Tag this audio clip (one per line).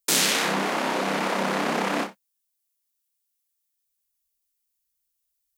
bass
gritty
serum